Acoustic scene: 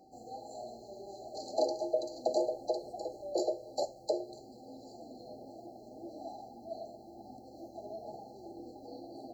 cafe